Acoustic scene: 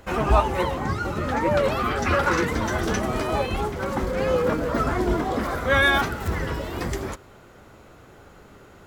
park